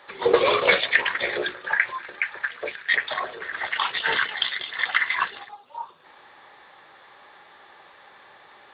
Washing the dishes
Daily activity in the morning.
Tap, Wash, Splash, Water, Kitchen, Washing, Dish, Sink